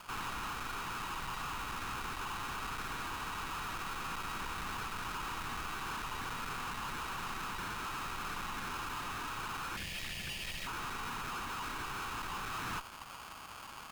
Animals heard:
Eurasian Skylark